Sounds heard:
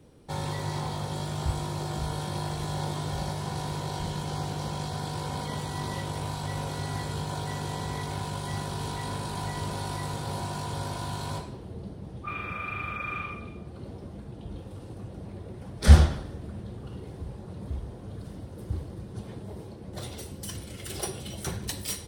bell ringing, coffee machine, door open close, footsteps, keychain, microwave